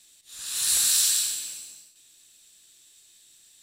His sound of a bottle being opened
Hiss, air, door, compressed